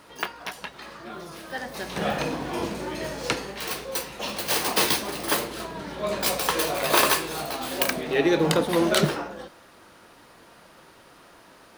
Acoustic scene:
restaurant